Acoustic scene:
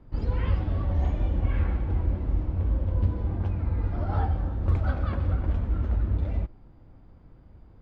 park